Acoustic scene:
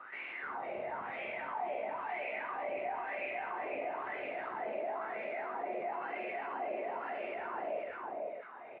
subway station